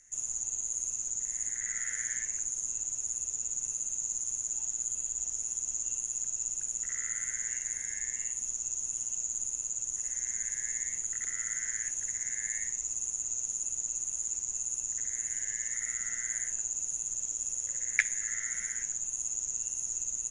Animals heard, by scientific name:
Leptodactylus podicipinus, Pithecopus azureus